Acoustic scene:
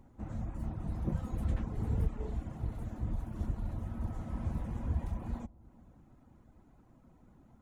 bus